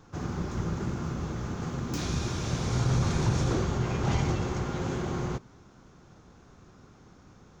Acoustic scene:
subway